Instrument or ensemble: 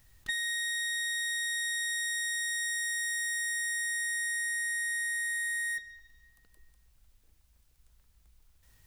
accordion